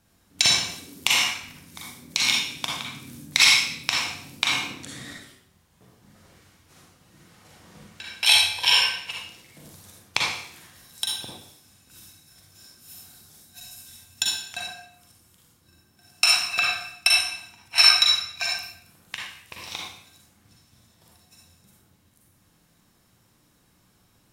GRabación de un plato, luego plato roto, y plato con puré. Recording a plate, then broken plate and bowl and mash.